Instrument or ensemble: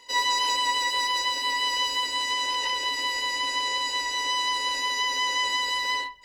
violin